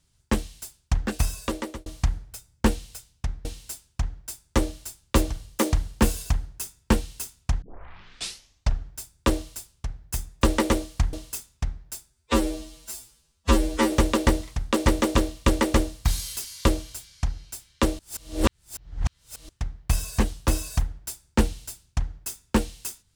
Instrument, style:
drum kit, rock